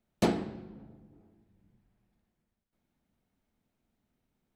EQ'ed and processed C1000 recording of a metal trolly hits. I made various recordings around our workshop with the idea of creating my own industrial drum kit for a production of Frankenstein.
metal, percussive, hit, high, ting, pitch, drum, metallic, percussion